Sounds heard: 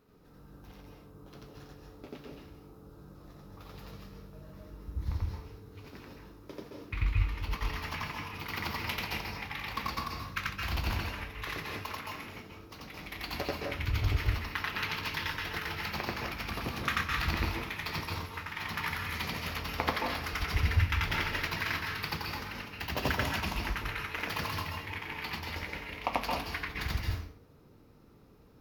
footsteps, keyboard typing